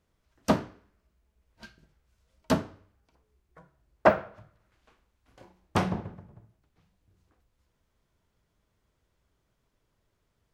door wood cabinet or kitchen cupboard open close various bounce creak and catch little plastic holder thing
bounce, cabinet, close, cupboard, door, kitchen, open, or, wood